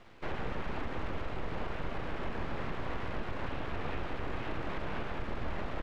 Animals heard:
Steller's Jay